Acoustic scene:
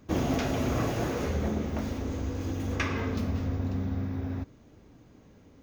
elevator